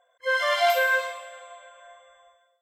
roll-good
This is a notification for a good roll of the dice in an online game. Created in GarageBand and edited in Audacity.
synthesized, digital, electronic, notification